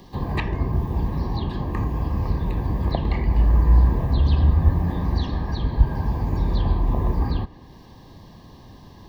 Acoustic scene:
park